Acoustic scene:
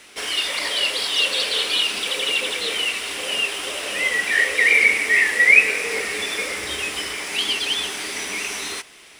park